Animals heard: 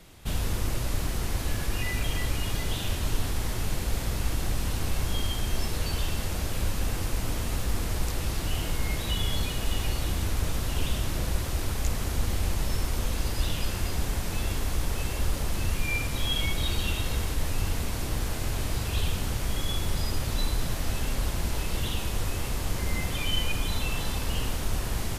Hermit Thrush, Red-breasted Nuthatch, Red-eyed Vireo